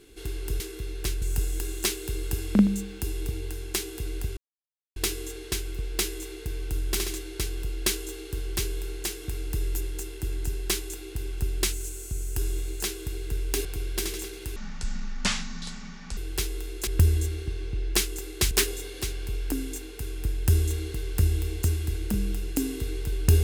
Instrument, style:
drum kit, latin